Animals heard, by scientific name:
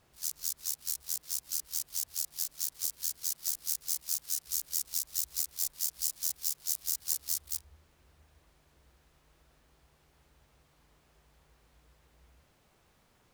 Chorthippus vagans